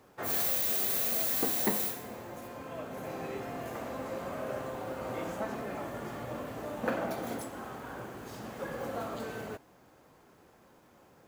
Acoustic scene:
cafe